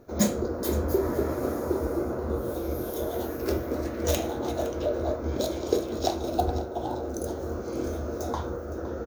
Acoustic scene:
restroom